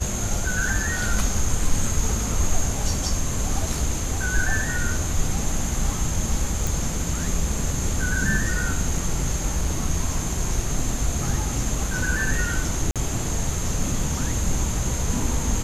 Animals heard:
Long-tailed Manakin, Rufous-capped Warbler